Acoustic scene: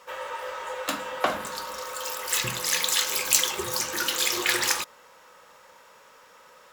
restroom